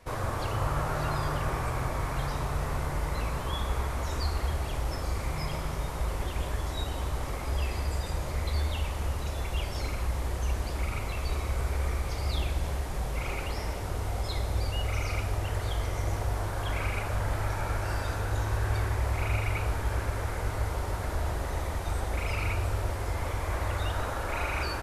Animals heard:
Gray Catbird